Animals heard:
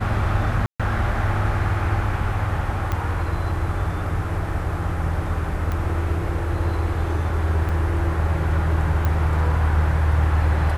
Black-capped Chickadee